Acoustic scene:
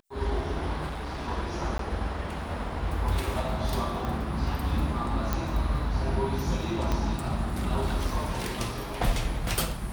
elevator